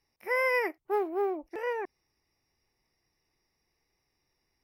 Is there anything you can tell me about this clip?
A 3 grunt loop of female sounding gibberish.
The individual grunts are available too so you can create your own loops.